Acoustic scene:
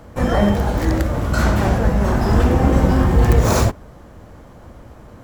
restaurant